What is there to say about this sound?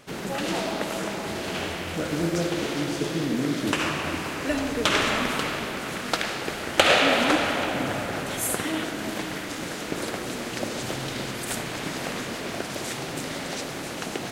steps and soft voices in reverberant, half-empty large hall at Santa Maria de la Alhambra church, Granada, Spain. Shure WL183 into Olympus LS10 recorder